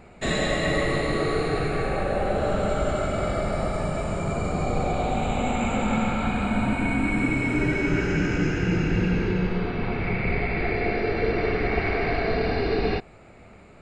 Wicked Stereo Stretch
Alien, Ambient, Audio, Background, cinematic, click, Dub, Dubstep, Effect, Electronic, Funny, game, Machine, movie, Noise, pop, project, Sci-Fi, Sound, Spooky, Strange, stretch, Synth, track, video, Weird, Whirl, whoosh